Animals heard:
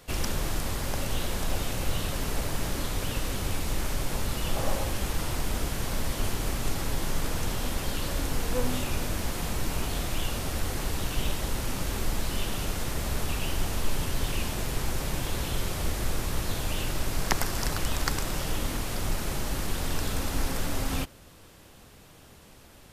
Red-eyed Vireo